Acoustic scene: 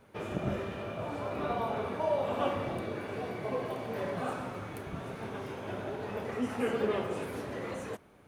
subway station